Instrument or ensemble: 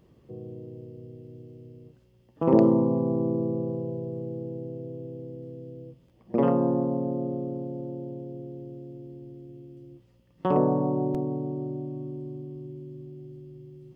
electric guitar